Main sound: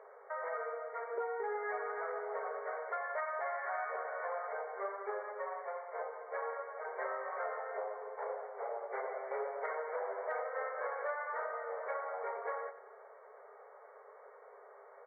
piano